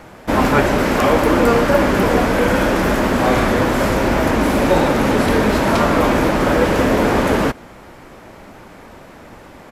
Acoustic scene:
subway station